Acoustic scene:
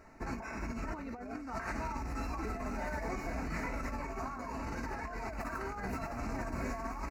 restaurant